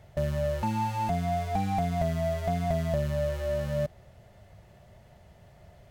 Audiosample min version
A simple melody in D minor
D-minor, monophonic, synth